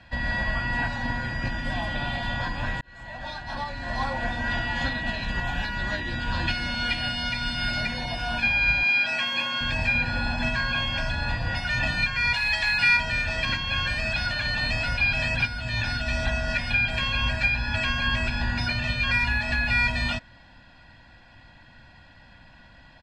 Kings Cross - Bagpipes outside Station
ambiance, ambience, ambient, atmosphere, background-sound, city, field-recording, general-noise, london, soundscape